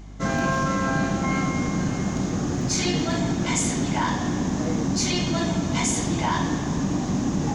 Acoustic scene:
subway